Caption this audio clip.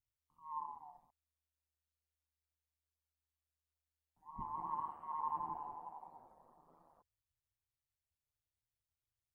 Owl hooting somewhere outside. Sorry if the recording isn't wonderful, just recorded on my phone